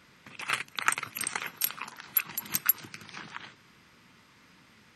Recorded with an small Olympus recorder set on the ground next to an open package of crackers. This medium-large dog has a long mouth (like a echoing cave) and all her teeth, which makes for some hearty crunching sounds. There's a full longer version of her munching on the sleeve of crackers uploaded here too
Her collar tags jingle a bit too -sorry about that